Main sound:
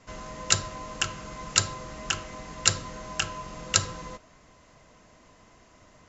valve